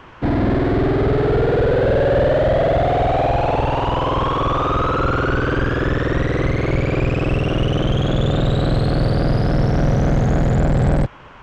THE REAL VIRUS 01 - HARD FILTER SWEEP LEAD DISTOLANIA - E0
THE REAL VIRUS 01 - HARD FILTER SWEEP LEAD DISTOLANIA is a multisample created with my Access Virus TI, a fabulously sounding synth! Is is a hard distorted sound with a filter sweep. An excellent lead sound. Quite harsh, not for sensitive people. Enjoy!
harsh, hard, distorted, solo